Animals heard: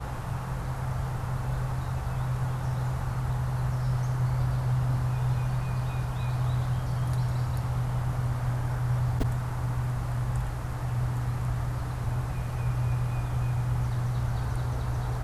American Goldfinch, Tufted Titmouse, unidentified bird